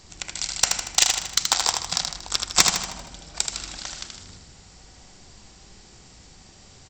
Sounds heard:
wood